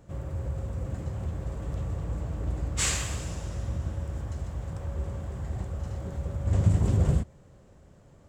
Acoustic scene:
bus